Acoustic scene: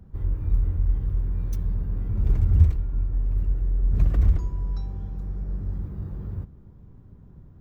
car